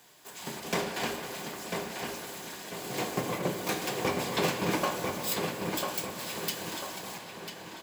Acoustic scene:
kitchen